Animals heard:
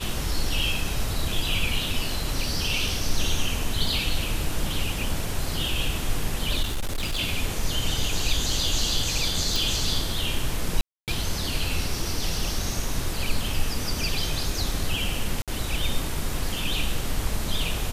Black-throated Blue Warbler, Chestnut-sided Warbler, Ovenbird, Red-eyed Vireo